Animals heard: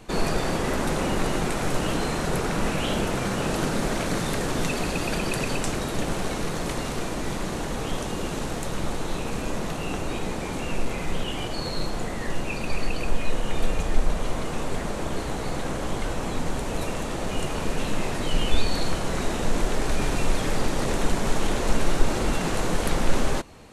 Apapane, Iiwi, Red-billed Leiothrix